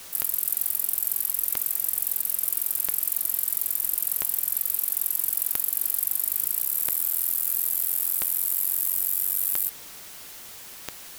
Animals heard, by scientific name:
Polysarcus denticauda